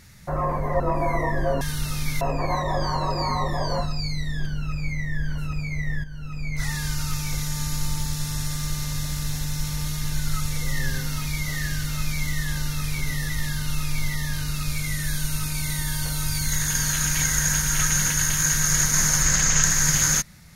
130213 INS Poblenou curiosity a mart
13-02-13 INS Poblenou
The facts line of our ficiton is:
Mars Curisosity moves quietly through the space
Sounds about the communication between Mars Curisosity and the Earth
Entry into Mars atmosphere
Silence: tension moment
Parachute opens
Alarm sound indicating the activity of the motor.
Deceleration motor sounds
Mars Curiosity lands in Mars
Loss of communication with Earth, technical problems with the keyboard
Recovery of communication and general celebration.
Alarm sound indicating robotic movement.
Use of the laser to take samples of the Martian surface.
curiosity, KiiCS, mars, mart, MTG, NASA, Phonos